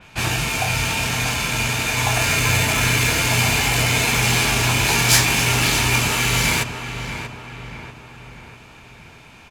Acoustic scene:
restroom